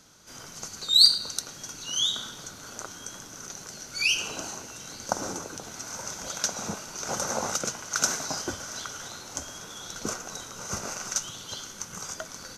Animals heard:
Iiwi